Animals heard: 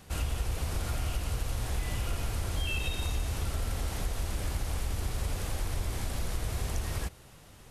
Wood Thrush